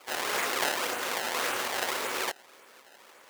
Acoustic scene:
subway station